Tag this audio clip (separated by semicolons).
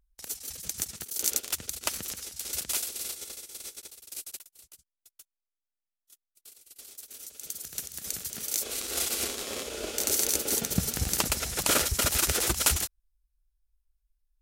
flock; granular